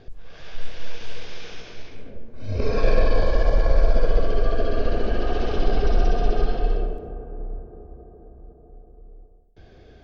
Cthulhu growl
Made in Audacity by doing a cheesy "Grr" into the mic
Send me a link to your project too! I love seeing how stuff gets used!
Cthulhu, snarl, fantasy, creatures, beast, growling, animal, voice, dinosaur, moan, groan, undead, growls, beasts, vocalization, demon, evil, demonic, dragon, roar, growl, horror, creepy, creature, zombie, monster, daemon, scary